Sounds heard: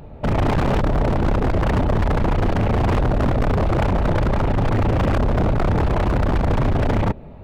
boat and water vehicle, vehicle